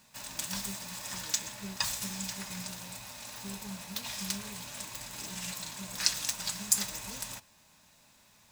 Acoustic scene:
kitchen